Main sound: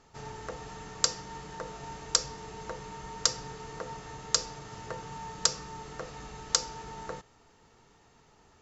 valve